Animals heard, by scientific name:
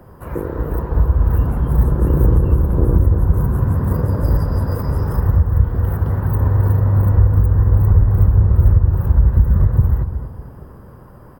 Chorthippus vagans